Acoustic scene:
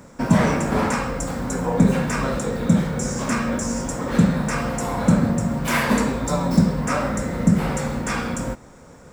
restaurant